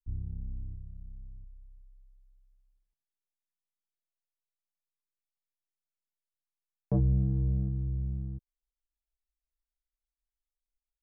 EVOLUTION EVS-1 PATCH 077
Preset sound from the Evolution EVS-1 synthesizer, a peculiar and rather unique instrument which employed both FM and subtractive synthesis. This "drainpipe" sound - used for the bass on many dance records - is a multisample at different octaves.
bass, dance, drainpipe, evolution, evs-1, patch, preset, synth, synthesizer